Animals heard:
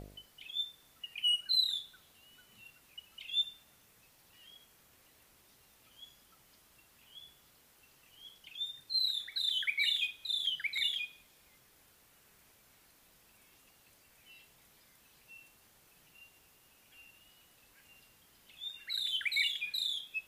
White-browed Robin-Chat